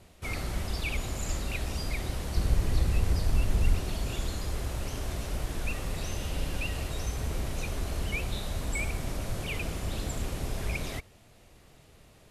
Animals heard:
Cedar Waxwing, Gray Catbird